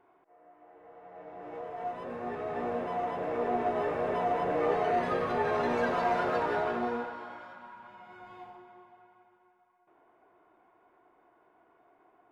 gaggleofGeese(UnEQED)
Recordings of me performing harmonics on my cello. Enjoy!
ambiance, ambient, Cello, field-recording, Harmonics, samples